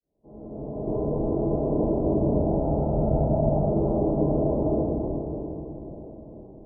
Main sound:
fan